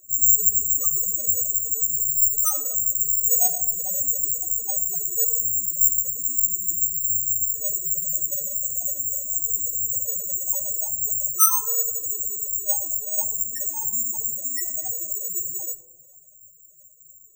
shopping mall sounds
A long walk around one of Berlin`s biggest shopping malls. Lots of people, lots of shopping. Recorded with OKM mics.